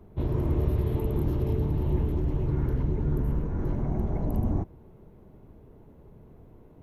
This drone conveys the ambience of the engine room of an abandoned, yet still functional, interstellar space craft. It was recorded in Reaper using the Wusik 8000 sampler/synth for the background hum with AAS Player providing the incidental sounds.